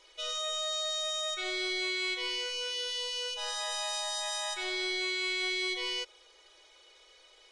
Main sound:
crying